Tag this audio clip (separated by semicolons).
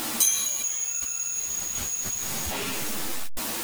field-recording; chime; spanner